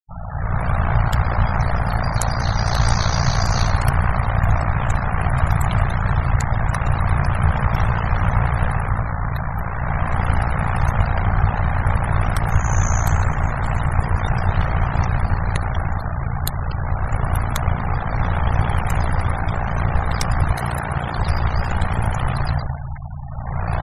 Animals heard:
American Goldfinch, Blue-winged Warbler, Ovenbird